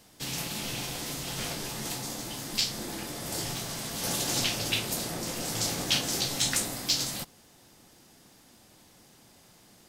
Taking a shower yesterday morning. Getting wet, rubbing in shampoo/soap, showering it off with a brush.
Recorded with Zoom H2. Edited with Audacity.